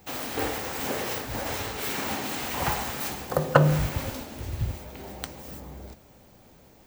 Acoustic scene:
elevator